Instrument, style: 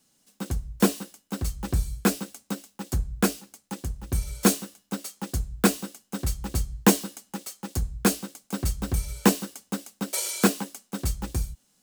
drum kit, funk